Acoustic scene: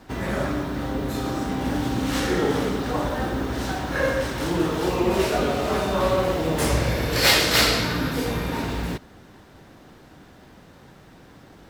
cafe